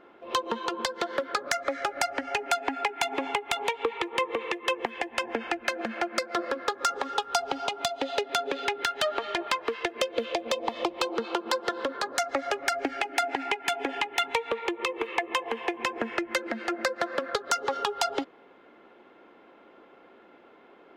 Synthetic Guitar Pluck (180 BPM)
A pluck made on Serum.
Plucked, Guitar, Celtic-Harp, Pluck, Hop, Music, Strings, Bass, Melody, String, BPM, Live, Loop, Ethnic, Hip, Faux, Drums, Electronic, Acoustic, Nylon, Koto, Snickerdoodle, Harp, Beat, Funk, Drum